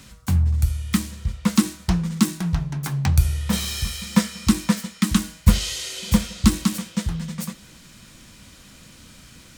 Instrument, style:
drum kit, neworleans